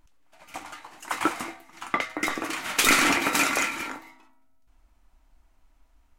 metallic cans on a cement floor